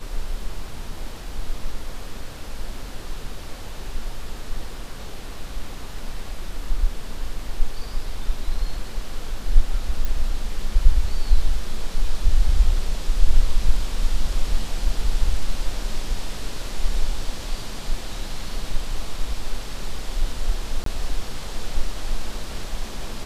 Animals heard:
Eastern Wood pewee